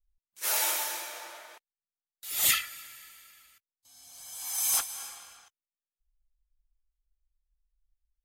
Nice Swoosh
no credit or mention needed. Great for movement or transitions!